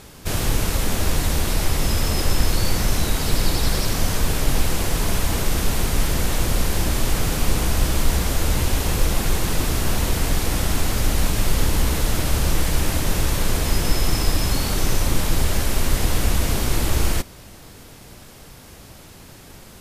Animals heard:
Black-throated Blue Warbler, Black-throated Green Warbler